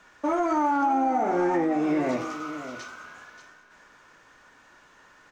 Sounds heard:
dog, domestic animals and pets, animal